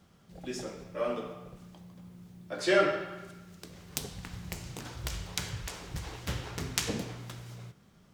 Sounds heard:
run